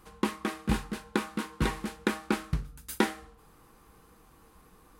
Acoustic drumloop recorded at 130bpm with the h4n handy recorder as overhead and a homemade kick mic.
drumloop, acoustic, drums, h4n, loop